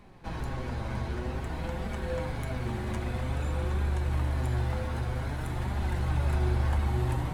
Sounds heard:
truck, motor vehicle (road), vehicle